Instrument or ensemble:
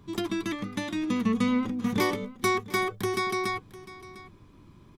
acoustic guitar